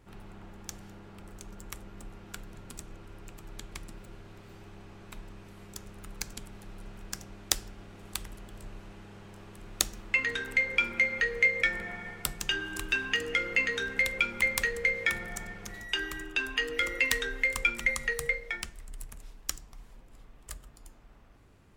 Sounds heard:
keyboard typing, microwave, phone ringing